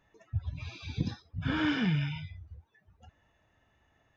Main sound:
sigh